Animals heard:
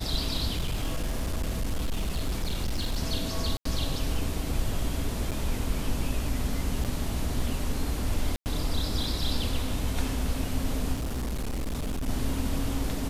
Mourning Warbler, Ovenbird